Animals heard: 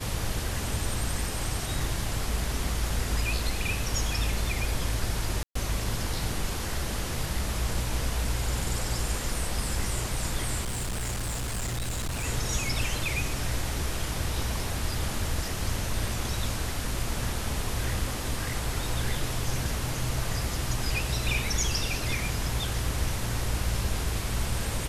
Buff-throated Saltator, White-eared Ground-Sparrow